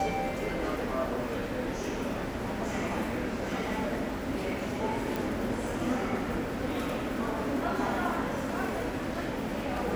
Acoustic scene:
subway station